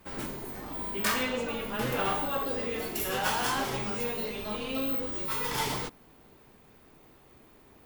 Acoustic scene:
cafe